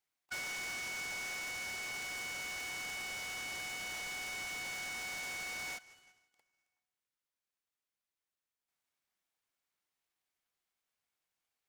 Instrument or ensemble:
accordion